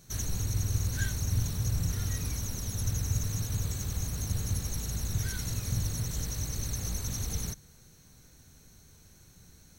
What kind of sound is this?
crickets chirping (with birds and other bugs)
This is a part two to the first version I made. This one has a lot more going on but sounds really awesome! Can't wait to see how you guys use this in your projects.
ambiance, ambience, ambient, birds, bug, bugs, chirp, chirping, cricket, crickets, evening, field-recording, forest, general-noise, insect, insects, nature, night, seagull, summer